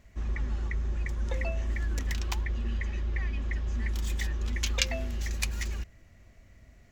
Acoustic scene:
car